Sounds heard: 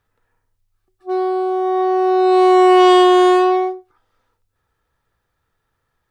wind instrument and woodwind instrument, musical instrument, music